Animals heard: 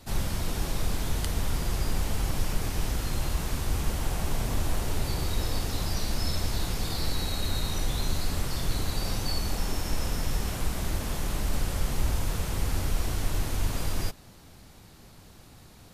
Black-throated Green Warbler, Ovenbird, Winter Wren